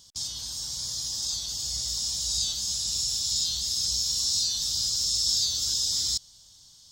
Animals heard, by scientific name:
Neotibicen pruinosus